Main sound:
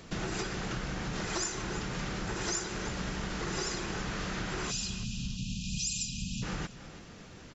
slide rail